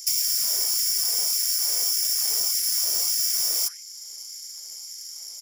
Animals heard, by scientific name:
Physalaemus marmoratus